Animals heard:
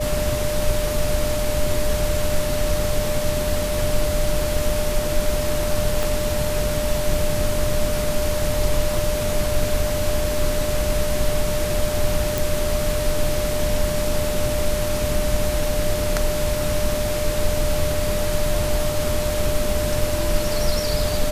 Yellow-rumped Warbler